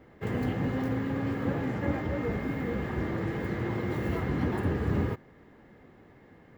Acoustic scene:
subway